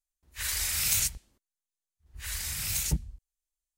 Persephone door open close
An automatic door on a run-down spaceship. Door opens and closes.
Created in Audacity.
close, open, science-fiction, door, sci-fi, automatic-door